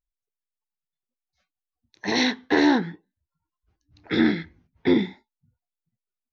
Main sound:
throat clearing